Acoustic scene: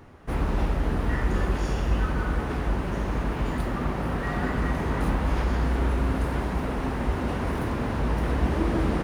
subway station